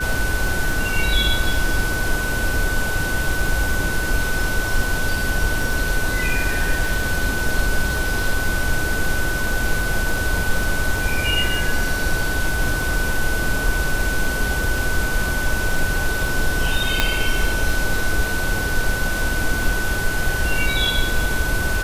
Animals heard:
Black-throated Green Warbler, Wood Thrush